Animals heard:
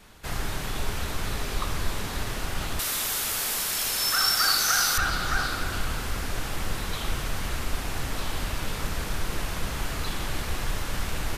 American Crow, Black-throated Green Warbler, Ovenbird, Red-eyed Vireo